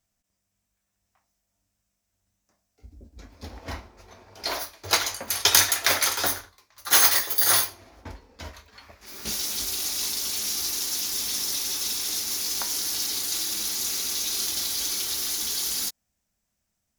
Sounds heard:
cutlery dishes, running water, wardrobe drawer open close